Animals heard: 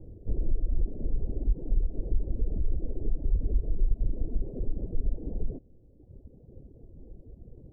Golden-crowned Kinglet